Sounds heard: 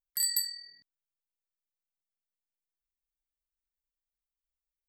bicycle bell, alarm, bicycle, vehicle, bell